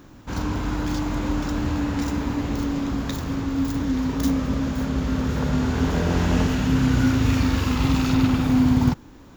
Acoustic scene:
street